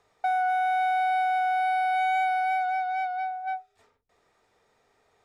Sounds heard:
wind instrument and woodwind instrument, musical instrument, music